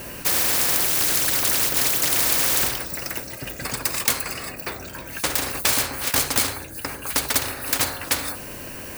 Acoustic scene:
kitchen